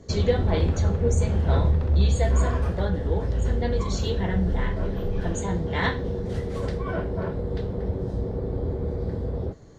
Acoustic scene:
bus